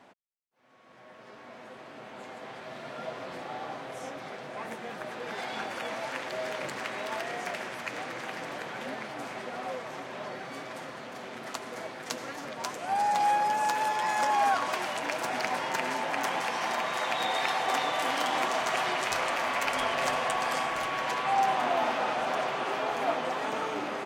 WALLA Ballpark cheering and booing
This was recorded at the Rangers Ballpark in Arlington on the ZOOM H2. The crowd cheers, then boos, then cheers again.